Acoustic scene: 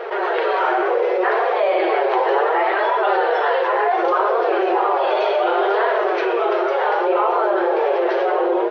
cafe